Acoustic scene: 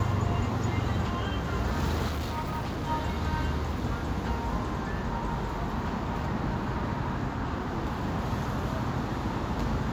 street